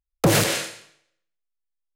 this is the second Snare have fun!